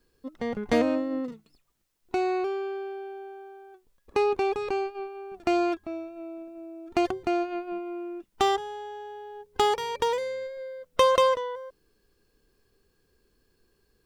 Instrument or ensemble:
acoustic guitar